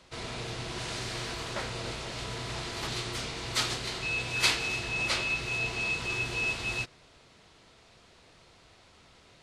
Testing the DS-40 with a homemade windscreen. Fast food joint interior.
ambient, field-recording, restaurant